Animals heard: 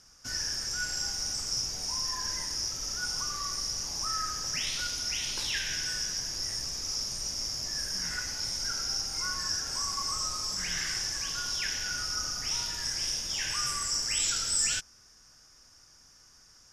Dusky-throated Antshrike, Gray Antbird, Screaming Piha, White-throated Toucan, unidentified bird